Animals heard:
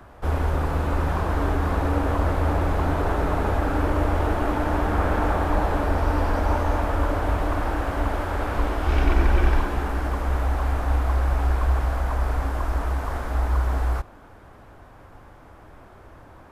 Black-throated Blue Warbler